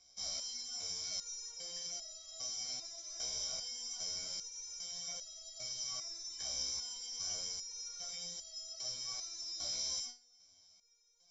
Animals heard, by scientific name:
Physalaemus cuvieri